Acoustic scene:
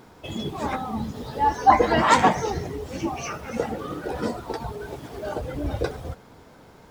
residential area